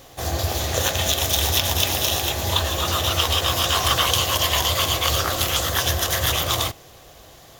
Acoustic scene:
restroom